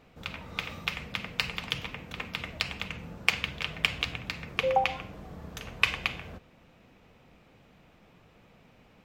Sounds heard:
keyboard typing, phone ringing